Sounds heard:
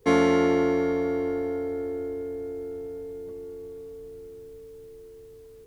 acoustic guitar, strum, guitar, plucked string instrument, musical instrument, music